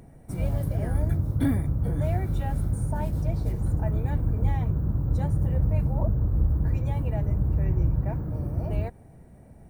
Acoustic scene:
car